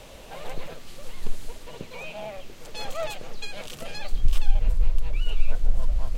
A flock of geese who are honking continuously at Taraldrud farm near Ørje in Norway.
It was recorded by a Zoom H6 and edited in Hindenburg.
field, geese, recording